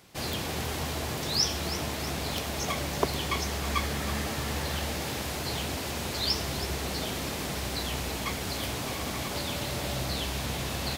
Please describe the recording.
Thailand countryside at 12PM, recorded with DBX RTA-M microphone.